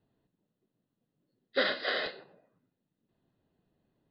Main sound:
sniff